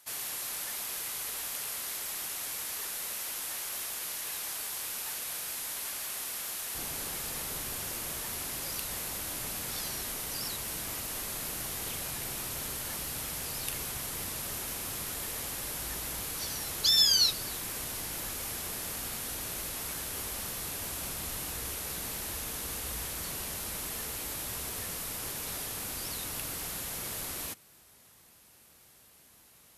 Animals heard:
Hawaii Amakihi, Hawaiian Hawk, House Finch